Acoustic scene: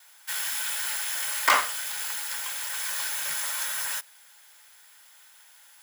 restroom